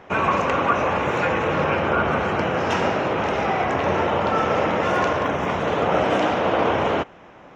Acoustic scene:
subway station